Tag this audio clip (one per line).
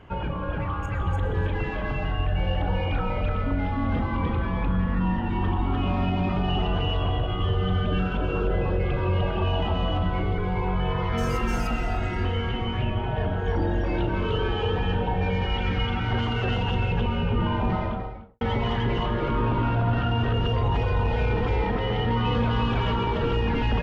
ADPP
ambient
atmosphere
atonal
background
creepy
dark
drama
electronic
experimental
haunted
horror
music
noise
scary
science-fiction
sci-fi
sinister
spooky
suspense
thriller
weird